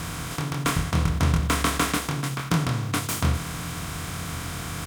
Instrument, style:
drum kit, hiphop